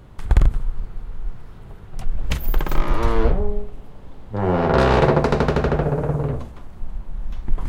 ns doorSlamOutside
A creaky front door - slammed closed - recorded from inside
outside, slam